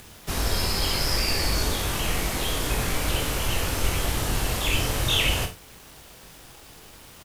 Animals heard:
American Robin, Orange-crowned Warbler, Western Tanager